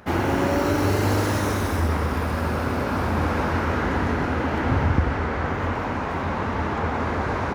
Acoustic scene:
street